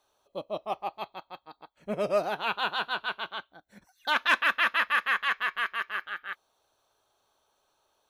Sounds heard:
laughter, human voice